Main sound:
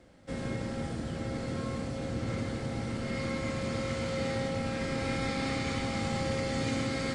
vacuum cleaner